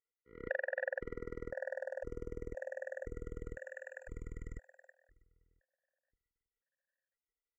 lead bass rise made with Blackbox from arcDev Noise Industries
commnication, fx, scoring, soundeffect, soundesign, synth-noise